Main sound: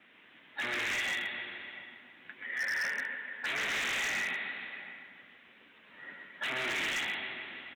sigh